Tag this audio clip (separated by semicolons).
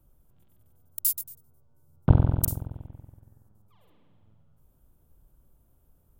ambient; analog; idm; pd; rare